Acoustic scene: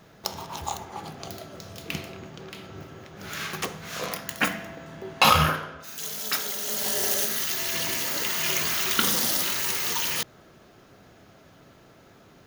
restroom